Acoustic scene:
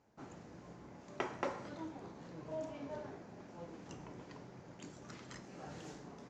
restaurant